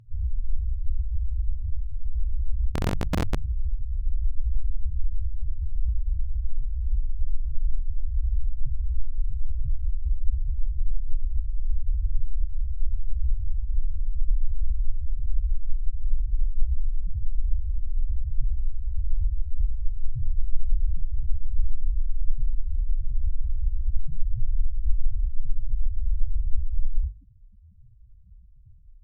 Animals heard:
Black-throated Green Warbler